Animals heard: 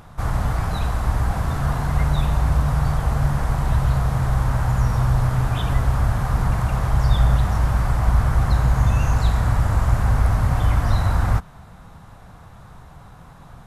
Gray Catbird